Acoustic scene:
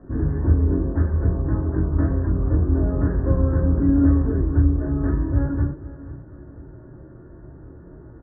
car